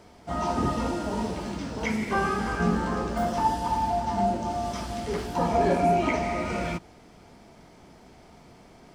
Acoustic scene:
cafe